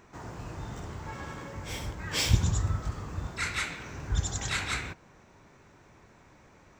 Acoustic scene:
park